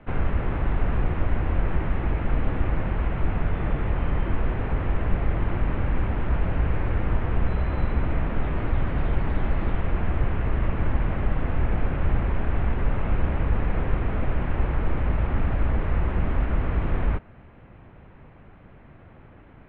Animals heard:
Black-capped Chickadee, Black-throated Green Warbler, Ovenbird